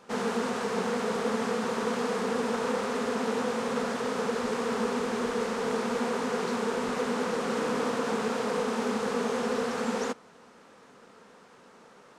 Essaim d'abeille noire sur une branche, gros plan.
Quelques oiseaux.
Ouessant, Bretagne, France, été 2021.
Recorded with Schoeps MS, reduced to LR stereo
recorded on Sounddevice 633
Black-bees swarm on a branch, close-up